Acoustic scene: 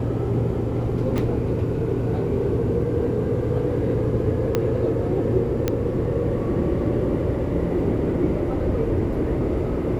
subway